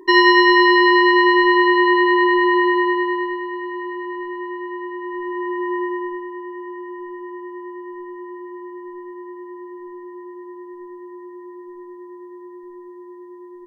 Himalayan Singing Bowl #1A
Sound sample of antique singing bowl from Nepal in my collection, played and recorded by myself. Processing done in Audacity; mic is Zoom H4N.
bell, bowl, brass, bronze, chime, clang, ding, drone, gong, harmonic, hit, meditation, metal, metallic, percussion, ring, singing-bowl, strike, tibetan, tibetan-bowl, ting